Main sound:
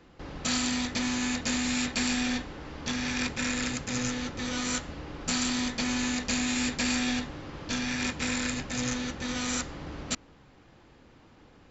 slide rail